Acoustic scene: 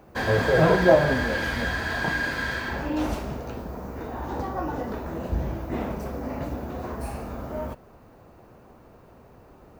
crowded indoor